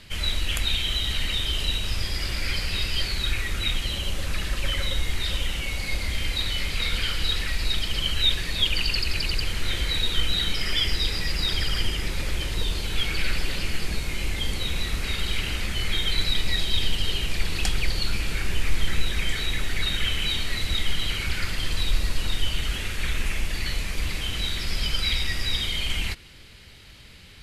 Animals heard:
Apapane, Omao